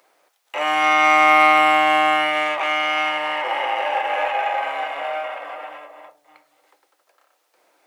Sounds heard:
bowed string instrument, musical instrument, music